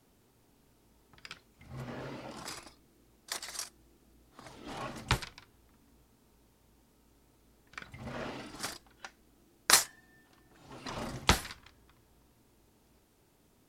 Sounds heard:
cutlery and silverware, drawer open or close, domestic sounds and home sounds